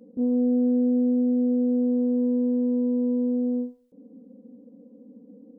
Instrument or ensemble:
bass tuba